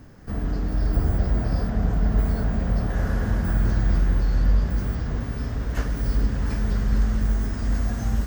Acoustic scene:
bus